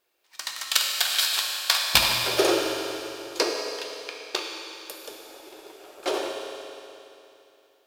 disc from case to cd player and press play
Taking CD out of it's jewel case, then put it into CD player, close the tray and press play. Recorded with Olympus LS 10.
compact, CD, jewel, case, handling, disc, player